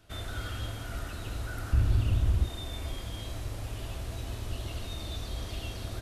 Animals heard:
American Crow, Black-capped Chickadee, Red-eyed Vireo